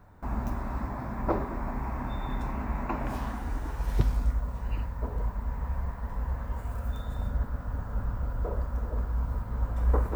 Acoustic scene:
residential area